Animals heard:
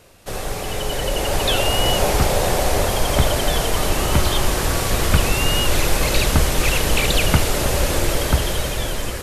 Blue-naped Mousebird, Brubru